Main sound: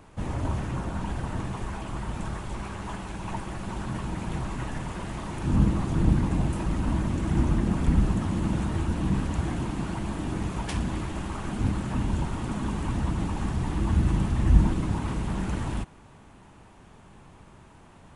rain